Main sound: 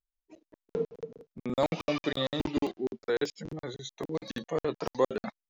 cough